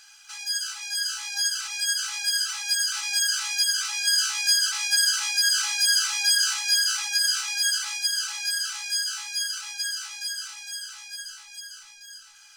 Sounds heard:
alarm